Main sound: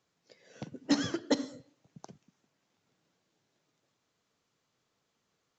cough